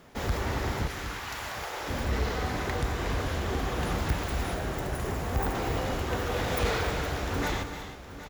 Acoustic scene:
subway station